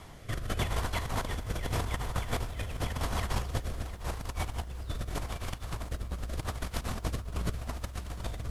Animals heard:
Northern Cardinal